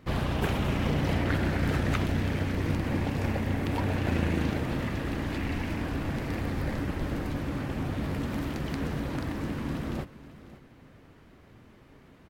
east greenland ittoqortoormiit 20060915
Noon recording. Rainy day. Traffic on dirt road in small greenland village. Marantz PMD 671. Sennheiser stereo handmic.
atmosphere, rain, village